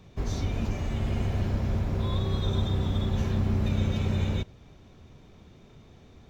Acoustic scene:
bus